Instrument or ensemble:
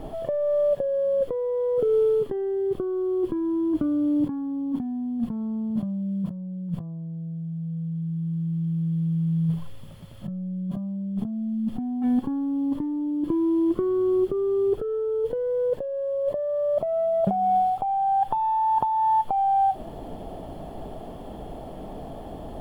electric guitar